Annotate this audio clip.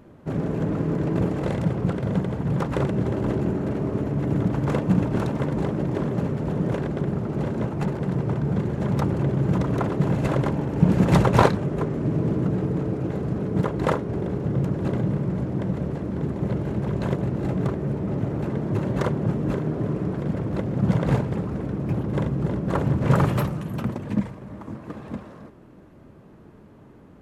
Ambiente - interior coche circulando
reccorded inside a car
MONO reccorded with Sennheiser 416
car, inside-a-car